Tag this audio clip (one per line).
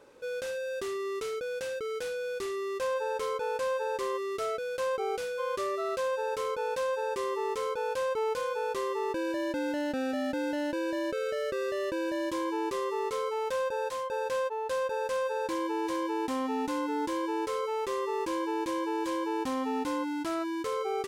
Pixel
Loop
Music